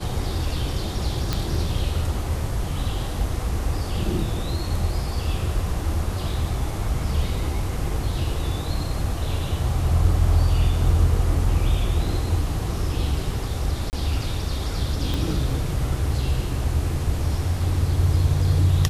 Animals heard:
Eastern Wood-Pewee, Ovenbird, Red-eyed Vireo